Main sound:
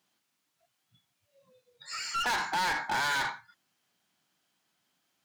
laughter